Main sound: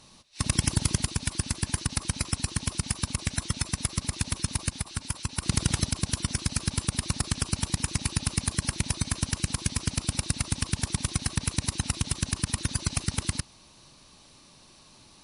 jackhammer